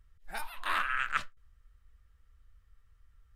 A clean human voice sound effect useful for all kind of characters in all kind of games.